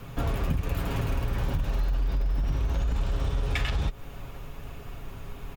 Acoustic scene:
residential area